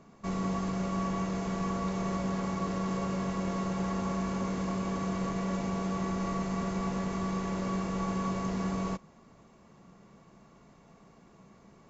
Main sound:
pump